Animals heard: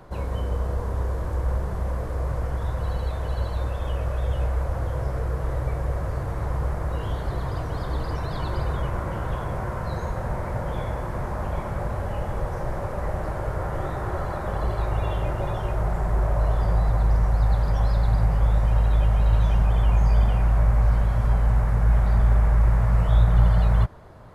Common Yellowthroat, Veery